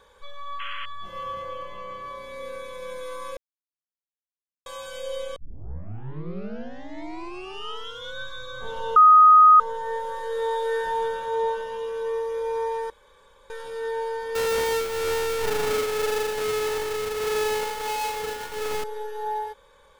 Oh Noise1
A repeated phrase: a granular texture generated in Kontakt, recorded live to disk in Logic and edited in BIAS Peak.
electronic, granular, processed, soundscape, synthesized